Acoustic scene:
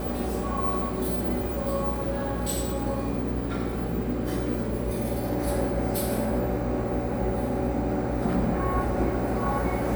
cafe